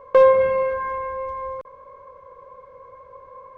Part of a series of piano notes spanning one octave.
note, piano-note, piano-notes, piano, keyboard-note, c, notes, keyboard-notes, keyboard